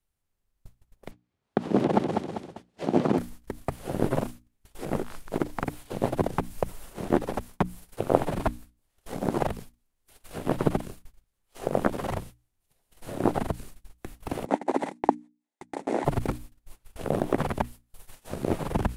Close-micd Snow Steps
Don't often get snow here in the UK so thought I'd grab the opportunity. My ankle bone cracks at -0'21"!
crunch, Field-recording, snow, snow-crunch, steps, walking-through-snow